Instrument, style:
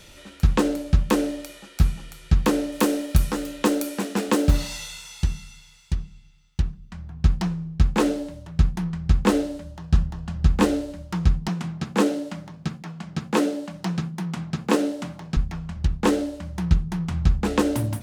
drum kit, rock